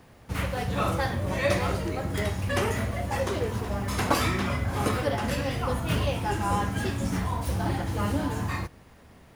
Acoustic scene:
restaurant